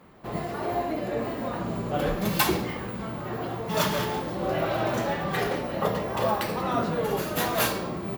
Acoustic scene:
cafe